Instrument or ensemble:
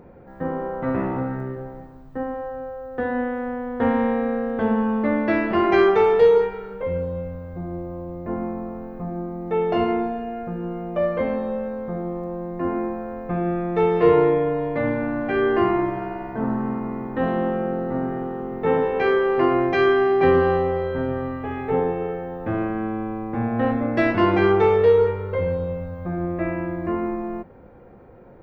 solo piano